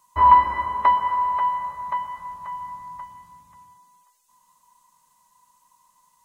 One high pitched tone, part of Piano moods pack.
delay, piano